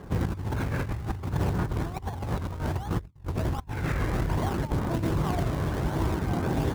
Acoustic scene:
park